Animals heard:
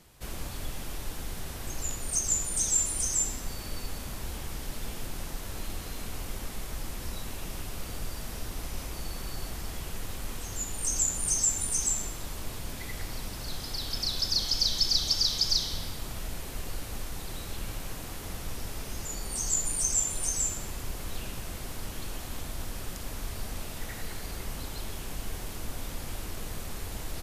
American Robin, Black-throated Green Warbler, Blackburnian Warbler, Ovenbird